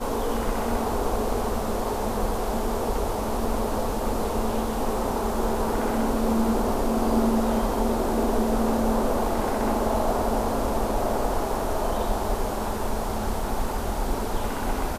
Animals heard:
Blue-headed Vireo